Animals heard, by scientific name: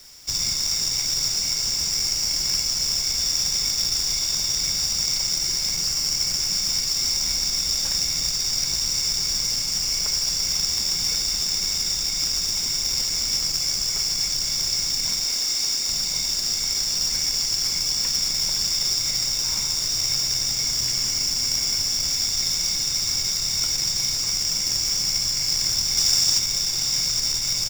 Boana albopunctata